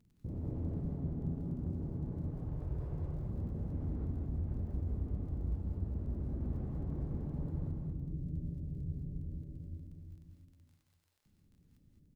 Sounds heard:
aircraft, vehicle